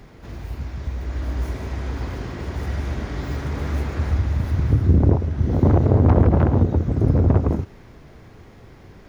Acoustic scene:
street